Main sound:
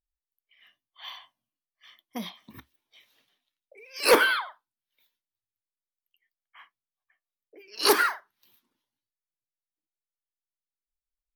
sneeze